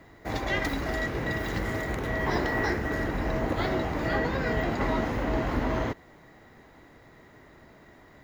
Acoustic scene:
residential area